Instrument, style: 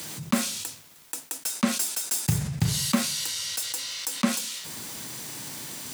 drum kit, hiphop